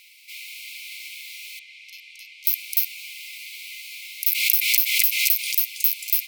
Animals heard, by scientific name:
Poecilimon propinquus